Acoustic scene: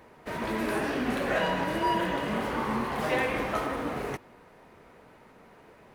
subway station